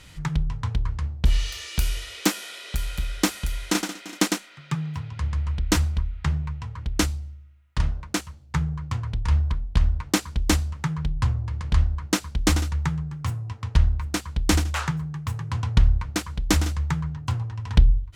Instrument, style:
drum kit, rock